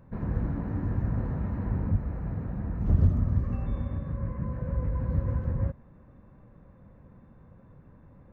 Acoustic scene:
car